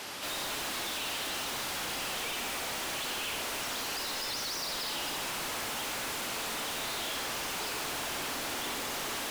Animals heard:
Red-eyed Vireo, Yellow-rumped Warbler